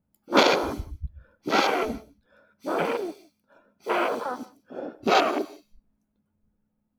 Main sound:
sniff